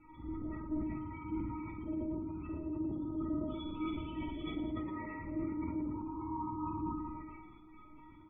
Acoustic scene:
street